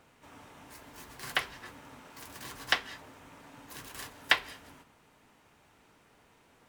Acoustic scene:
kitchen